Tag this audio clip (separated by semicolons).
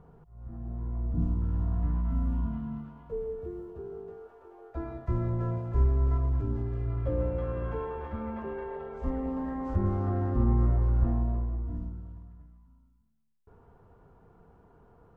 loop; beep; track; loops; sound; song; beat; music; Manipulated; created; dance; electronic; bop; electronica; Sample